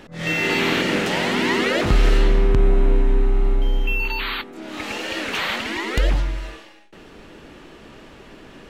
Futuristic Threat
Strings, futuristic sound effects. Haunting, threatening, spooky.